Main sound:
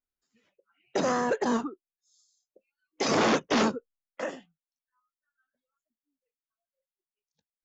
cough